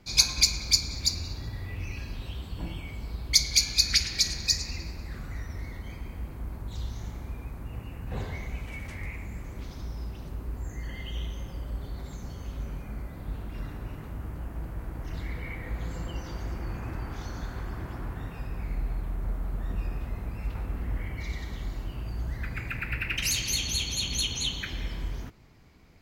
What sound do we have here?
A blackbird singing in the eveningtime in town.
MKH60 microphones into Oade FR2-le.